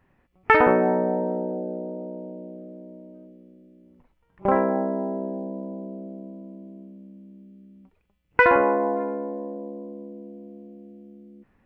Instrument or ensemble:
electric guitar